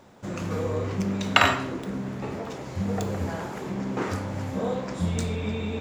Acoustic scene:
restaurant